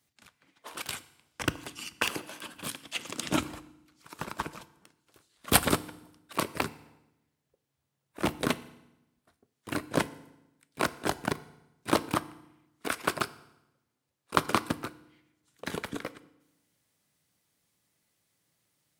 Cigarette box handling-shaking-dropping
Cigarette box handling, shaking (with 3 cigarettes in it), dropping, opening, pulling cigarette out, etc.